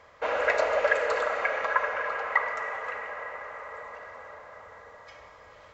Cave Echo 2 (Water SFX remixed)
The reverb on this one is longer. Enjoy!
reverb, echo